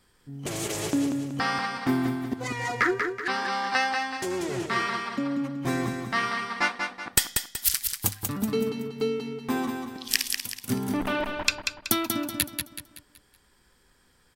Home Recipe Collider 715
Chopped, levelled and ordered by length to make this mishmash of sound. Would love to hear if you use any of it in a beat!
Much love,